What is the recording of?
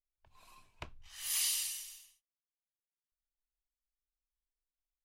Bicycle Pump - Plastic - Medium Release 07
A bicycle pump recorded with a Zoom H6 and a Beyerdynamic MC740.
Gas, Pressure, Pump, Valve